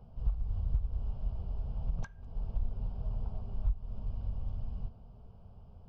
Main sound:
drip